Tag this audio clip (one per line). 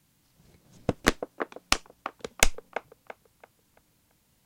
box
case
closing
gun